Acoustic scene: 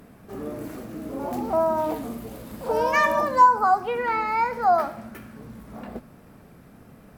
restaurant